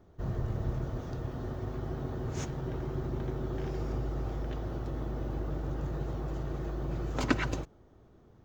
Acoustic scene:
car